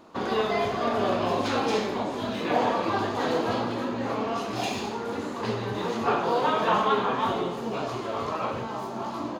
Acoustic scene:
cafe